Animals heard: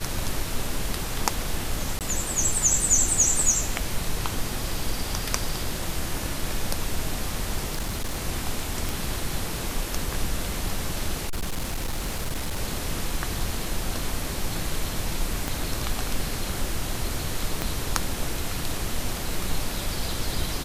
Black-and-white Warbler, Dark-eyed Junco, Ovenbird, Red Crossbill